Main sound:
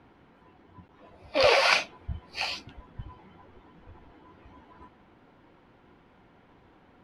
sniff